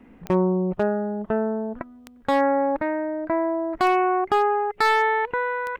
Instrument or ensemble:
electric guitar